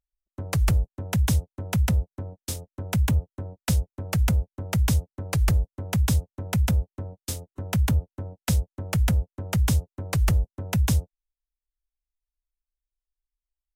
short shark theme for game